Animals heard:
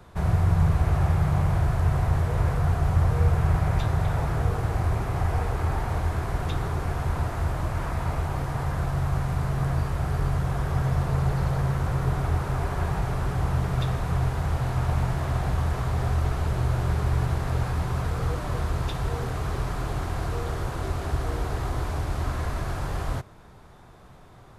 Red-winged Blackbird